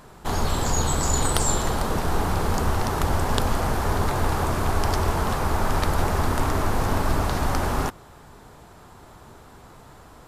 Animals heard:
Blackburnian Warbler, Ovenbird